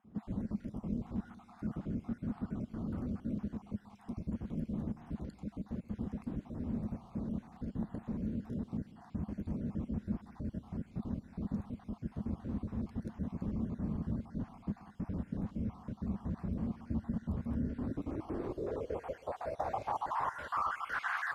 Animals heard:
American Crow